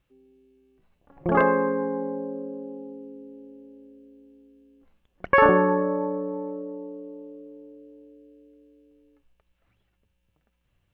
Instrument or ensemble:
electric guitar